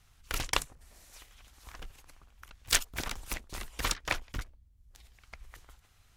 Magazine Glossy Page Flip Fast 01
Fast, Flip, Glossy, Magazine, Page, Paper, foley, handling